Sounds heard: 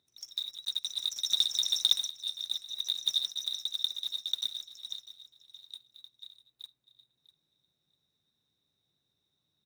bell